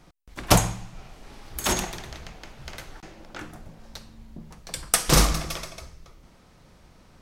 Library door
Sound produced when we open the door of the library (first floor). This sound was recorded in the library of UPF.
campus-upf, door, library, UPF-CS13